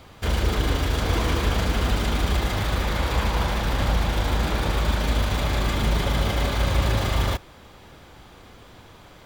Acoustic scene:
street